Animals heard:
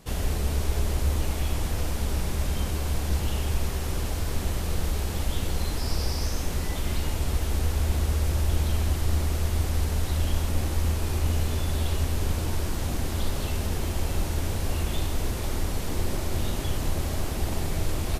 Black-throated Blue Warbler, Hermit Thrush, Red-eyed Vireo